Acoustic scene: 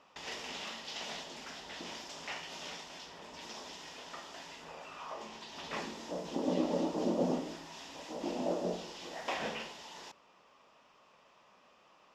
restroom